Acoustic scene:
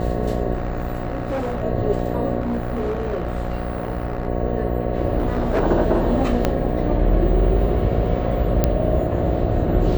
bus